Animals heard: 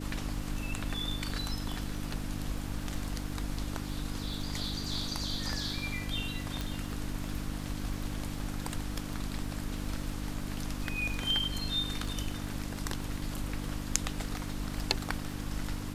Hermit Thrush, Ovenbird